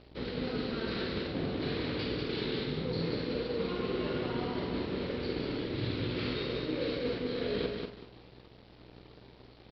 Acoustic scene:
subway station